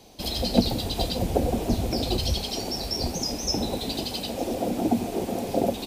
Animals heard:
Brown Woodland-Warbler